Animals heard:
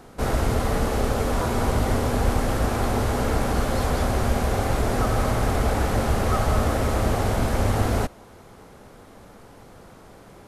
Canada Goose